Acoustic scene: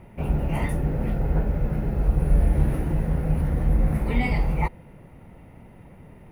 elevator